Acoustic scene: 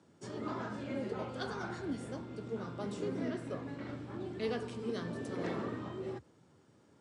cafe